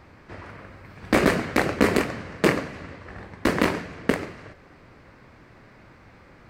Content warning
I made the recording in the town of Denholm in Scotland. In the recording you can hear fireworks, firecrackers. You can also hear the sounds of conversations in the crowd, screams of children, the sounds of a burning fire.On November 5 this year people across the UK light bonfires, let off fireworks, and burn effigies of a man named Guy Fawkes. The reason we do this is because it’s the anniversary of the Gunpowder Plot (1605); a failed attempt to blow up the Houses of Parliament in London by a group of dissident Catholics.
explosion, rockets, fire-crackers, boom